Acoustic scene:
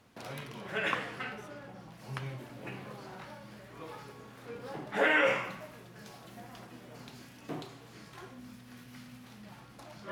crowded indoor